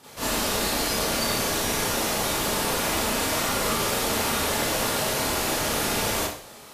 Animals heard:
Winter Wren